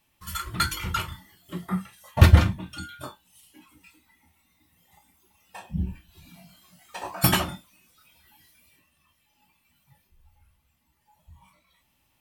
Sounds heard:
cutlery dishes, running water